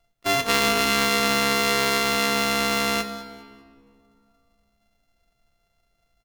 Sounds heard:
trumpet, brass instrument, musical instrument, music